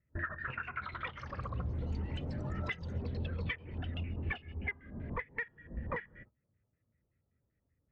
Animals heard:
Erckel's Francolin